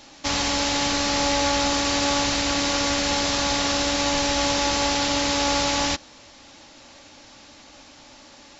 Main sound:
fan